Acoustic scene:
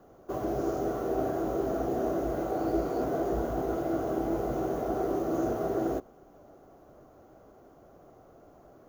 elevator